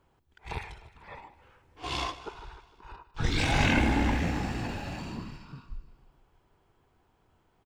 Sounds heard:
animal